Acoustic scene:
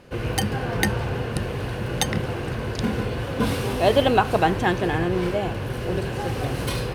restaurant